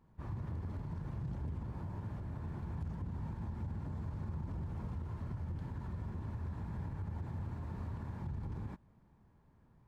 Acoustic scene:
car